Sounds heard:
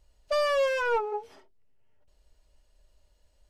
wind instrument and woodwind instrument, musical instrument, music